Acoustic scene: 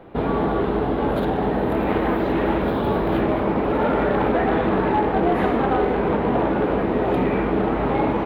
crowded indoor